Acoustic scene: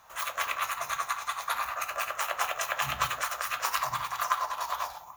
restroom